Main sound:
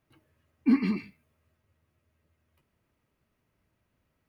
throat clearing